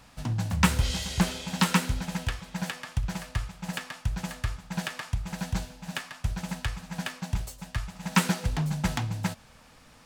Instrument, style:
drum kit, latin